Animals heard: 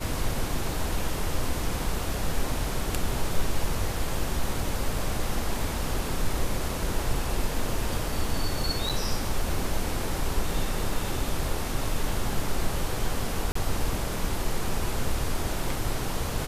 Black-throated Green Warbler